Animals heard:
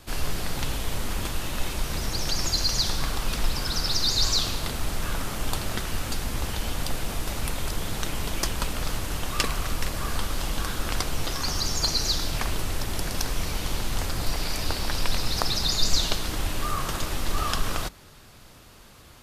American Crow, Chestnut-sided Warbler, Mourning Warbler